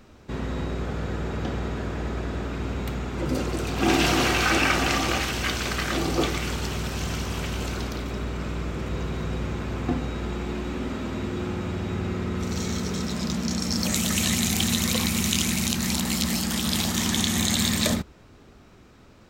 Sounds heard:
running water, toilet flushing